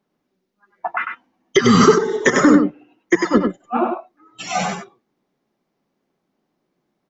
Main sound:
cough